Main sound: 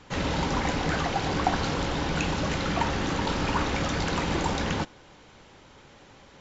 pump